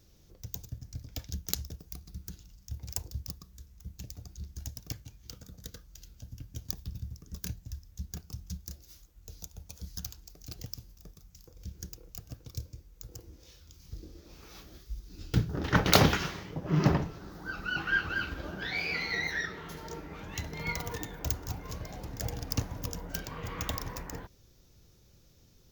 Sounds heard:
keyboard typing, window open close